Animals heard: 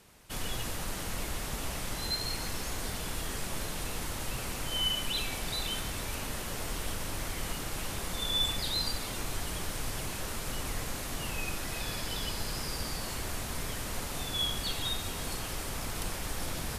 Hermit Thrush, Orange-crowned Warbler